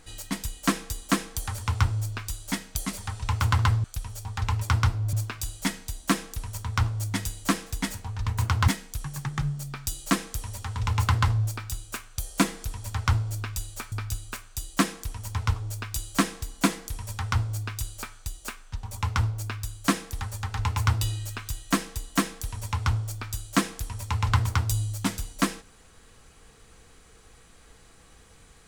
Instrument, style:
drum kit, latin